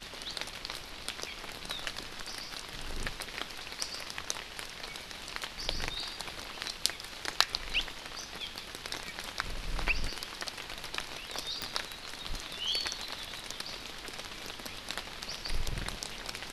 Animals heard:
Hawaii Akepa, Iiwi